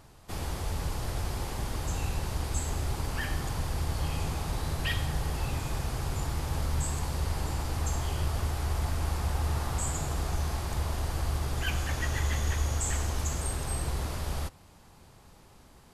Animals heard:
American Robin, Downy Woodpecker, unidentified bird